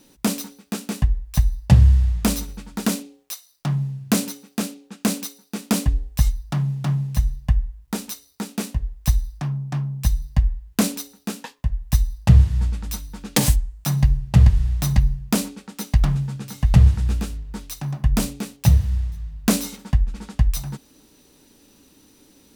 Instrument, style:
drum kit, jazz